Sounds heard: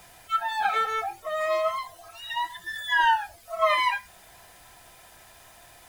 bowed string instrument, musical instrument, music